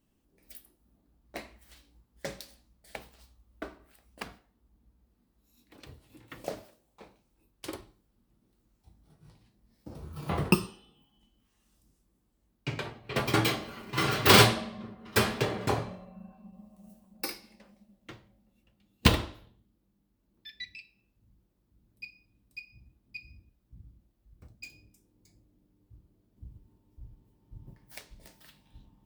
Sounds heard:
footsteps, microwave